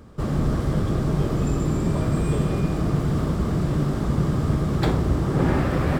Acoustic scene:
subway